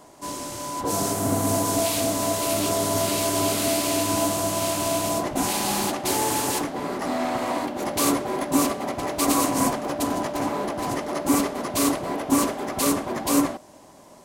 recorded a summa 120 plotter